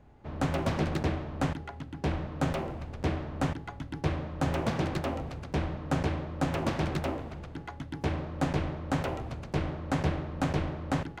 i used different percussions and added glitch effects.
turkey, 120, drum, bpm, tempo, anatolia, percussion, turk, loop, turkish, glitch, ethnic